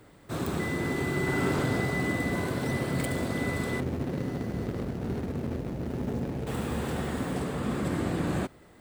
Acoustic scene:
street